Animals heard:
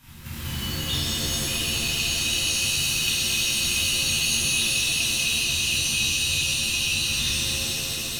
Village Weaver, Yellow-breasted Apalis